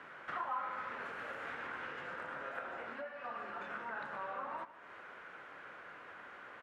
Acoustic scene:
restaurant